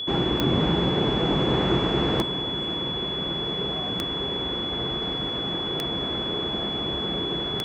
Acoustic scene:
subway